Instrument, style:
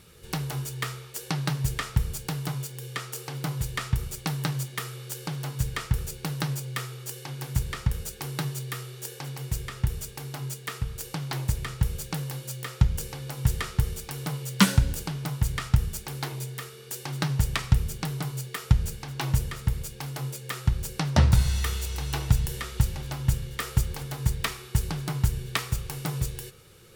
drum kit, afrocuban